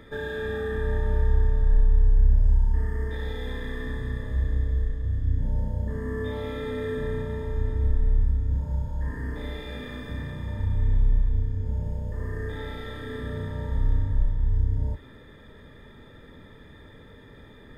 Ambient Space
It sounds like something that's going to happen in space.
Made with Grain Science app, edited with WavePad.
ambiance, ambience, thrill, ambient, atmosphere